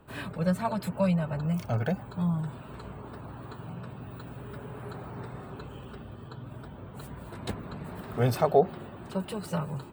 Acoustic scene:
car